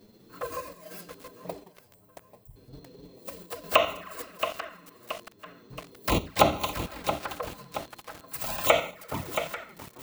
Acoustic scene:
kitchen